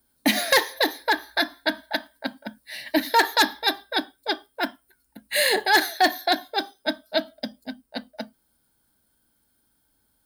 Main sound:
laughter